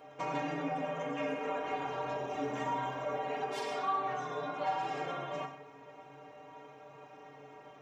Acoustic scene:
cafe